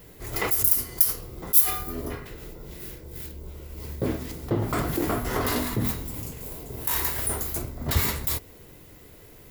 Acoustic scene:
elevator